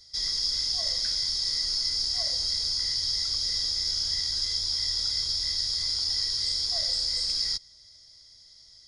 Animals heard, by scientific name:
Physalaemus cuvieri